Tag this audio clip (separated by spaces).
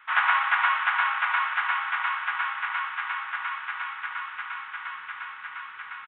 rework resample rat electronic loop pizza multisample melodic wet sample fminor melody 351998 synth steamwhistlelofi lg minor remix